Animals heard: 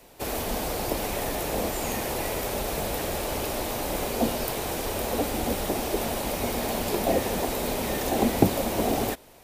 African Emerald Cuckoo